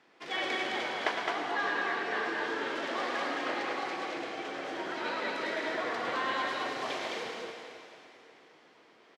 fast food restaurant ordering counter calling customer numbers busy american voices
numbers, restaurant, fast, food, calling, counter, voices, busy, customer, ordering